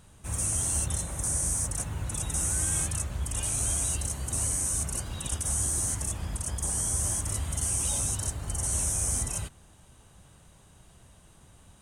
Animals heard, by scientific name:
Atrapsalta corticina